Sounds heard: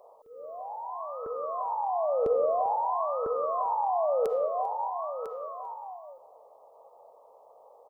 motor vehicle (road), siren, vehicle, alarm